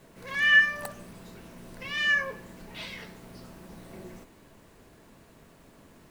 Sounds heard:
meow, cat, domestic animals and pets, animal